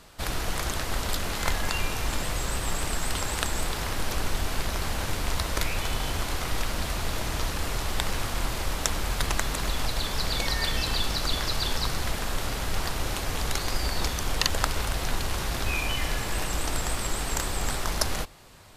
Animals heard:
Black-and-white Warbler, Eastern Wood pewee, Ovenbird, Wood Thrush